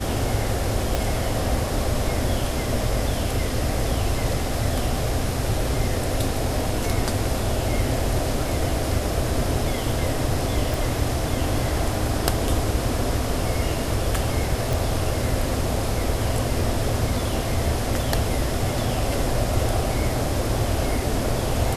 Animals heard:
Northern Cardinal